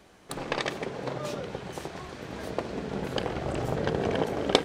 A trolley / wheelbarrow dragged with steel alloy wheels rolls on the floor of a crowded mill; Neumann KMR81 recorded on a Sound Devices 664